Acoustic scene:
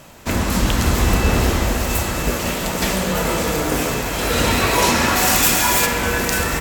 subway station